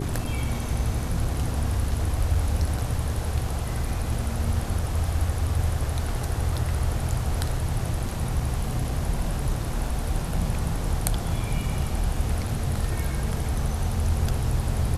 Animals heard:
Wood Thrush